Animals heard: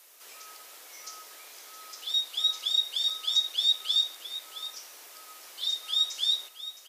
Black-collared Apalis